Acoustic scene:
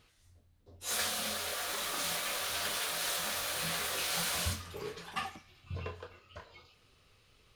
restroom